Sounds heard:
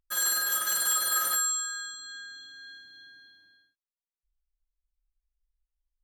telephone, alarm